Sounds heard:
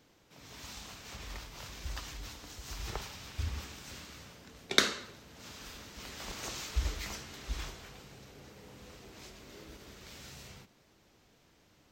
footsteps, light switch